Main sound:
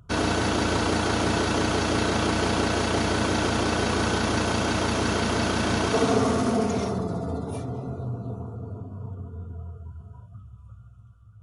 truck